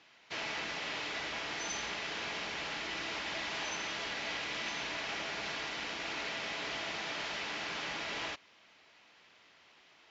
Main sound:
fan